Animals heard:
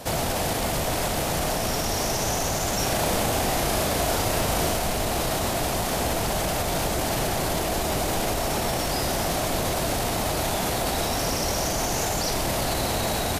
Black-throated Green Warbler, Northern Parula, Winter Wren